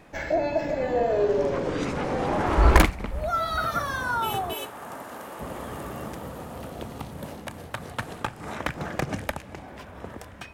A skateboarder ollies a 17 staircase
skateboard, ollie, plaza